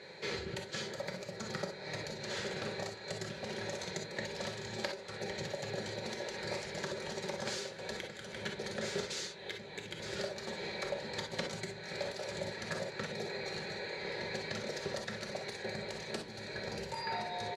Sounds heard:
bell ringing, keyboard typing